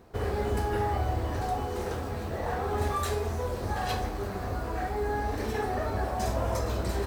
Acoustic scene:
cafe